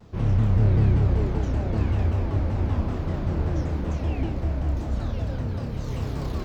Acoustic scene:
bus